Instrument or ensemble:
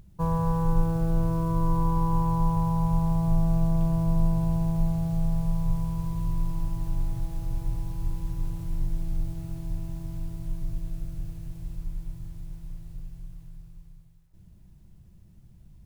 grand piano